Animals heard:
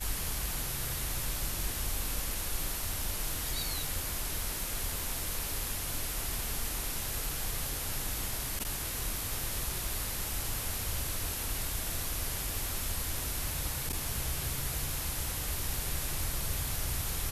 Hawaii Amakihi